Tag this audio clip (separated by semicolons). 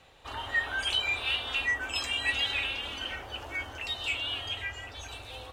blackbirds; california; sherman-island